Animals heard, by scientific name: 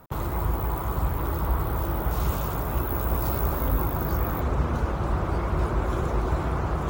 Roeseliana roeselii